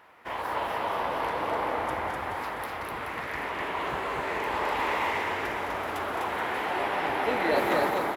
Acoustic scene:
residential area